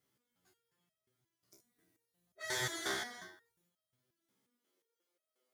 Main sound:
sigh